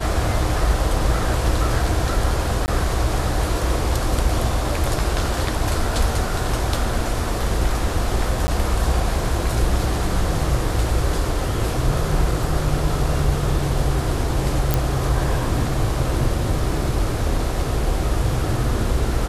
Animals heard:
American Crow